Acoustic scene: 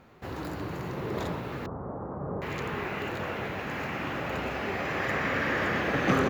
street